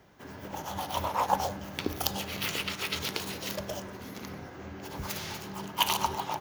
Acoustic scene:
restroom